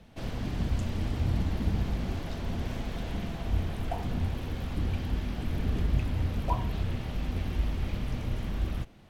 LLuvia gotas terraza
grabación después de un día de lluvia
gotas, lightning, lluvia, rain, raindrops, raining, Terrace, terraza, thunder, thunderstorm, ver, weather